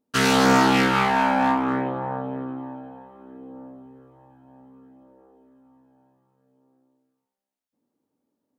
This sound was created using ZynAddSubFX software synthesizer.
Basically it's a distored 'pluged string' sound.
I used the integrated wave recording to sample the notes.